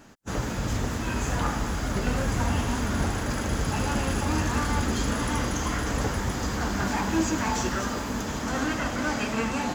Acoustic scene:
subway station